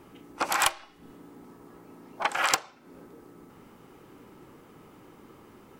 deadbolt;lock
Using a deadbolt.
deadbolt, lock, unlock